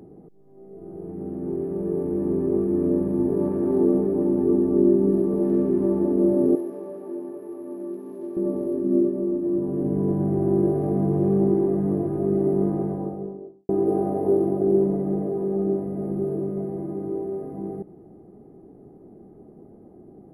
icing-nicely
it's amazing what can be done with one piano chord and a little effect - a simple field recording take from a wurlitzer upright that used to be my grand mothers... processed with ableton and various reaktor effects.
atmosphere, lush, piano, pretty